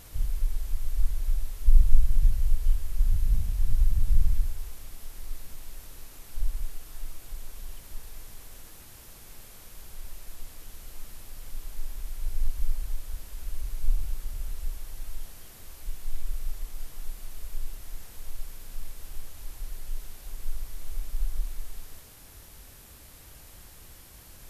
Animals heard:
Gray-crowned Rosy-Finch, Rock Wren